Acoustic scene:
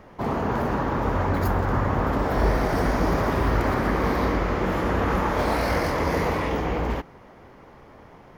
street